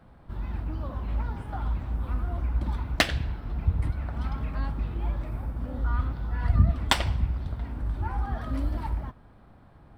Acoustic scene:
park